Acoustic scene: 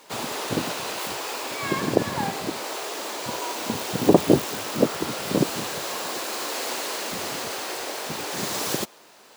residential area